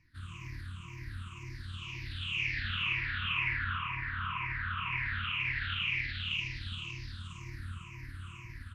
stereo sweeping filter over noise waveforms
electro, film, backgroung, illbient, score, experiment, sci-fi, drone, sweep, strange, ambient, texture, atmosphere, noise, ambience, weird, soundscape, soundeffect, fx, soundtrack, suspence, pad